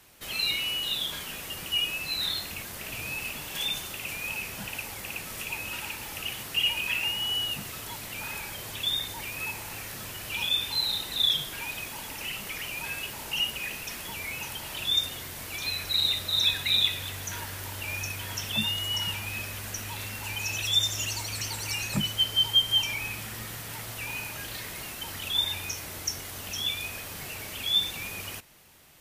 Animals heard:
Blue-naped Mousebird, Sulphur-breasted Bushshrike, White-browed Robin-Chat, Yellow-breasted Apalis